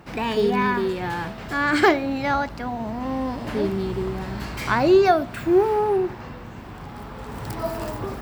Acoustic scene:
cafe